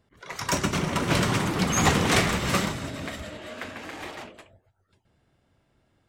Door-Garage Door-Open-04
This is the sound of a typical garbage door being opened.
Door, Garage, Large, Metal, Open